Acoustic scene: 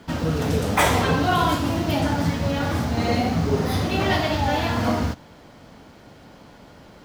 cafe